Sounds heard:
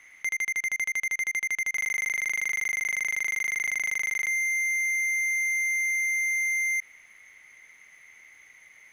ringtone, telephone, alarm